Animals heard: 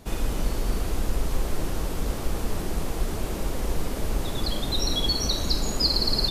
Black-throated Green Warbler, Hermit Thrush, Winter Wren